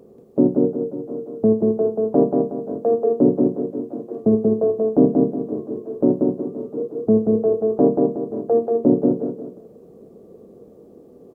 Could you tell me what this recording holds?
85 - another synth
It´s an classic Synth made with a Flanging Delay. It was made in Bitwig Studio by using Absynth 5. The Tempo is at 85 bpm, also usable like a Loop - like the most of my Sounds
Chords, Flanger, Synth